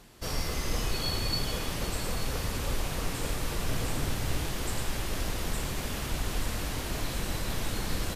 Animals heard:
Black-throated Green Warbler, Hermit Thrush, Winter Wren